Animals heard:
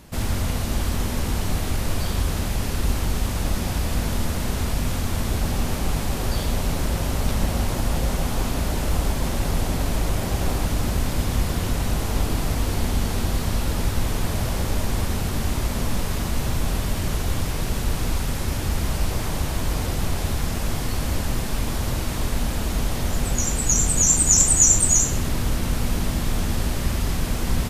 Black-and-white Warbler, Yellow-bellied Flycatcher